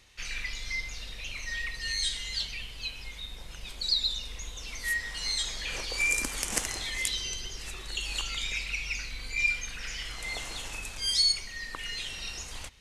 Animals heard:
Hawaii Akepa, Iiwi, Omao